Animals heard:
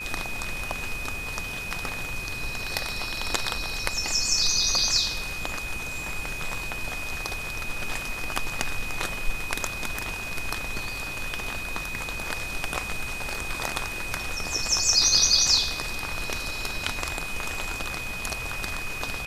Blackburnian Warbler, Chestnut-sided Warbler, Eastern Wood pewee, Pine Warbler